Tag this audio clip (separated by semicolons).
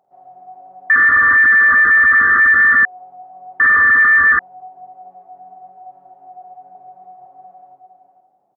soundscape; drone; pad; experimental; ambient